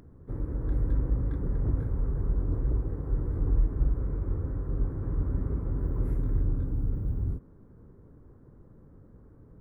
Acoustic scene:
car